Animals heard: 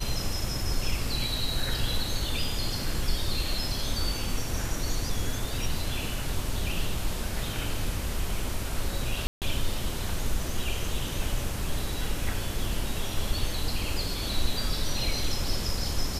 Black-capped Chickadee, Eastern Wood pewee, Red-eyed Vireo, Winter Wren